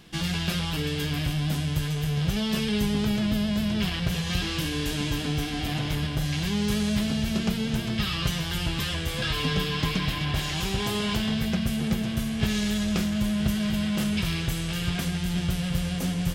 Sustain Guitar Jam no pick
one handed guitar sustain and feedback
Guitar, sustain